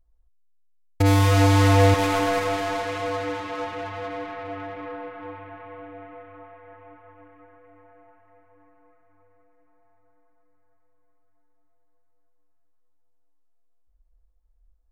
Techno Horn 1
Heavy dark distorted Techno Horn with industrial feel.
Bass, Blast, Creepy, Dark, Dark-FX, Deep, Distorted, Distorted-Reverb, Distortion, FSX, FX, Heavy, Horn, Industrial, Minimal, Reverb, Reverb-Blast, Reverb-FX, Techno, Techno-Blast, Techno-Horn, Techno-Reverb